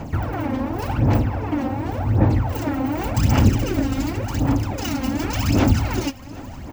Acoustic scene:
bus